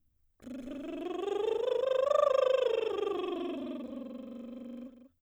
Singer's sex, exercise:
female, scales